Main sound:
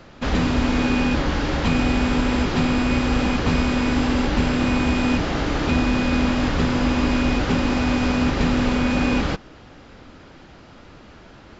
slide rail